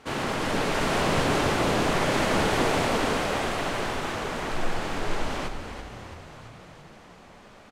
TRACK02 SHORE LOOP 01 2-52
This was recorded with two Behringer measurement mics. Located about 30 meters from the surf.